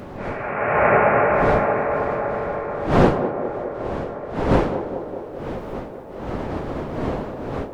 underwater explosion effect with reverb